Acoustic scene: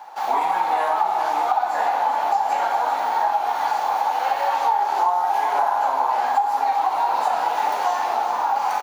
crowded indoor